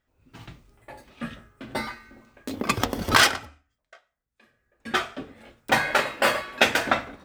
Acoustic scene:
kitchen